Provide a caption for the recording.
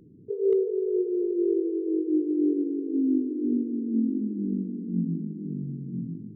Spindown Huge
A sound i made in Audacity, basicly a Chirp going down from about 500 Hz to 20 Hz (with a fade-out to limit subwoofer use)and added some ambience by using white noise rumble on the background, also added a slight Wah-Wah as you might notice.
echo, shutdown, turning